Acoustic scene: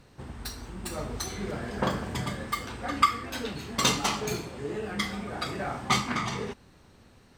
restaurant